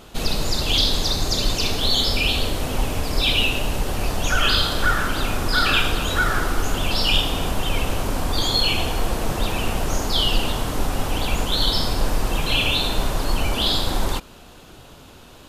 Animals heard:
American Crow, Black-capped Chickadee, Ovenbird, Red-eyed Vireo